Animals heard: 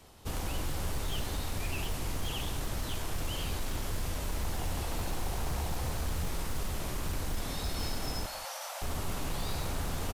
Black-throated Green Warbler, Hermit Thrush, Pileated Woodpecker, Scarlet Tanager